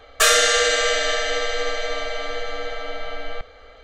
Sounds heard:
crash cymbal, cymbal, percussion, musical instrument, music